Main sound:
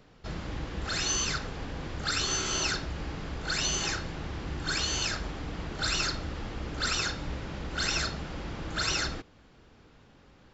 slide rail